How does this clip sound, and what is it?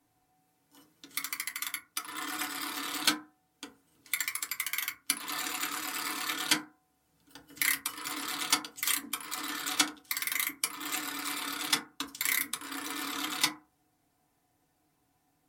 old phone
telephone, scheibe, old, hang-up, ring, appliance, dial, telefon, technica